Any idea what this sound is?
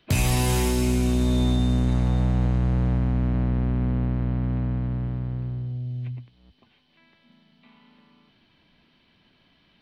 Guitar power chord + bass + kick + cymbal hit